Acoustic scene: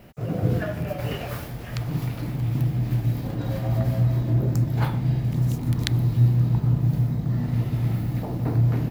elevator